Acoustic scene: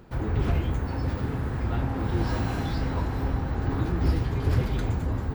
bus